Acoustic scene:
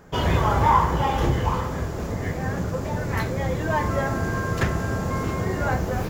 subway